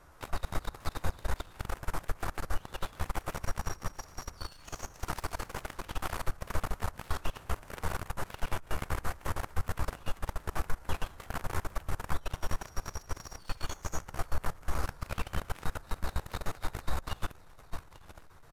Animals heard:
Black-throated Green Warbler, Ovenbird, Red-eyed Vireo